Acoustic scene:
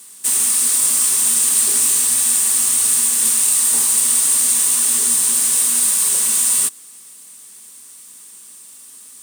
restroom